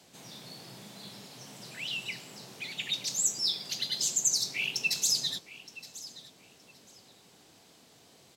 birds chirping in a forest
field-recording, bird, birdsong, birds, forest-birds, bird-chirp, forest, nature, bird-chirping